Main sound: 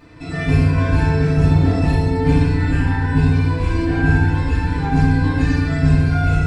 violin